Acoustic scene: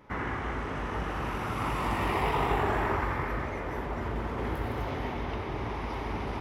street